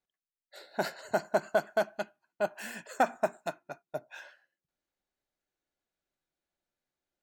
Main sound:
laughter